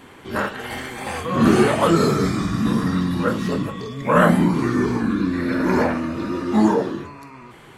Zombie Group 7D
Multiple people pretending to be zombies, uneffected.
group, roar, undead